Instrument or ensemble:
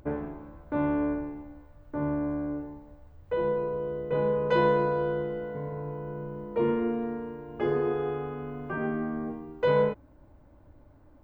solo piano